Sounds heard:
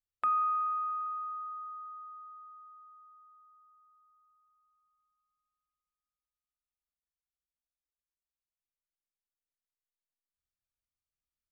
piano, keyboard (musical), musical instrument, music